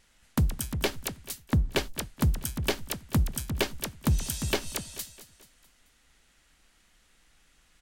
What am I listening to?
Electro Fab 002
Produced for music as main beat.
drum, loops, industrial, electro